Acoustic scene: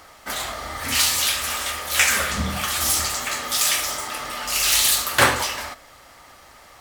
restroom